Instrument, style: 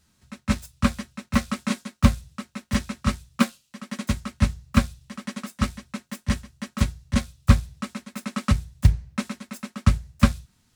drum kit, jazz